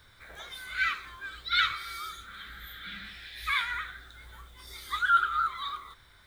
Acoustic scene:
residential area